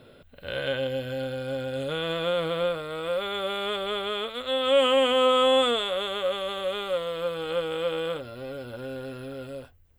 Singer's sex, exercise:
male, arpeggios